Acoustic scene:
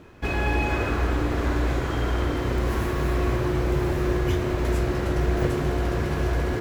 subway